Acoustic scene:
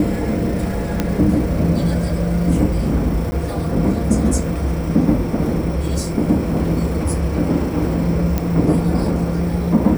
subway